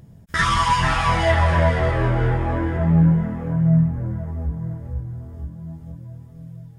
A low E played with Zynaddsubfx with flanger and compressor.